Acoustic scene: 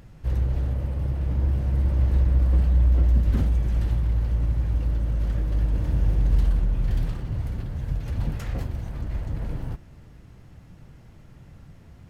bus